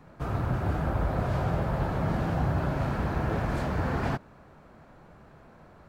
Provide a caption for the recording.
sulivan's gultch
Just what it sounds like from my bedroom window. Cars going by, people talking, etc. Recorded in a section of Portland, Oregon named Sulivan's Gulch.